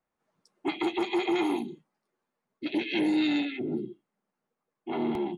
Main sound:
throat clearing